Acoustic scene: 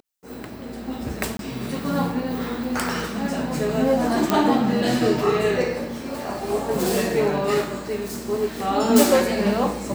cafe